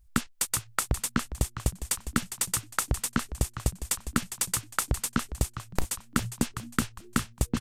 drum loop with fill made with samples from the original doctor rhythm drum machine. 2005